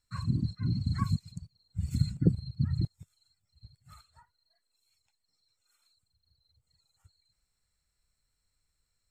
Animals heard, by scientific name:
Gryllus campestris